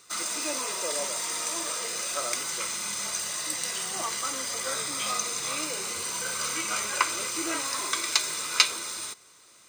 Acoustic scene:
restaurant